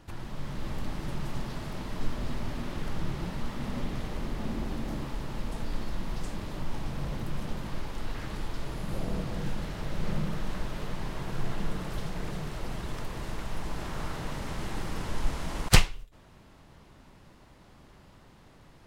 Arrow flying SFX